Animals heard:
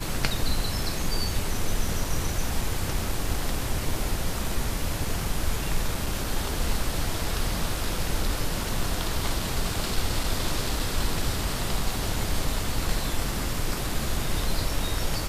Golden-crowned Kinglet, Winter Wren